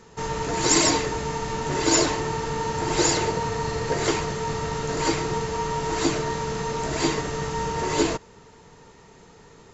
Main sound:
slide rail